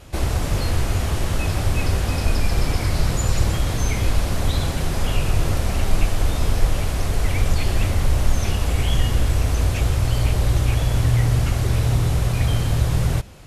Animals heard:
Gray Catbird, Song Sparrow